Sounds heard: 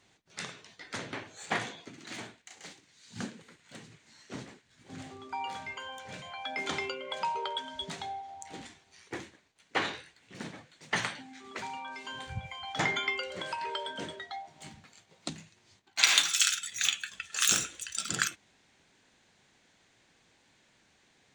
footsteps, keychain, phone ringing